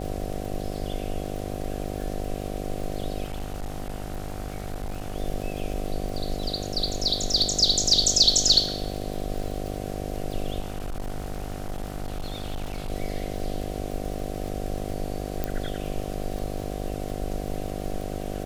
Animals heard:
American Robin, Black-throated Green Warbler, Ovenbird, Red-eyed Vireo